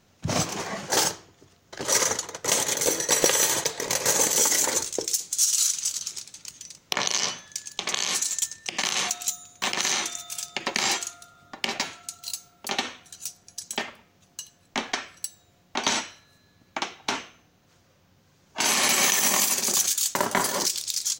Drawer silverware forks and spoons
fork, spoons, cutlery, metal, drawer, forks, knife, spoon, silverware, kitchen